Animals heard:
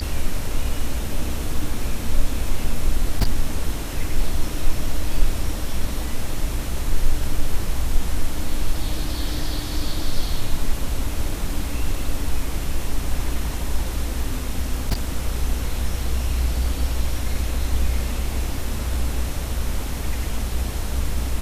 Ovenbird